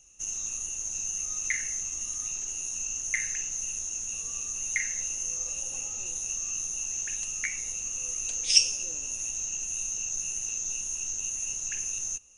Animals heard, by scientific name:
Dendropsophus minutus, Leptodactylus podicipinus, Pithecopus azureus